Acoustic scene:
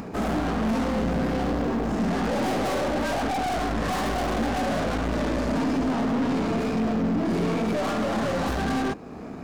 crowded indoor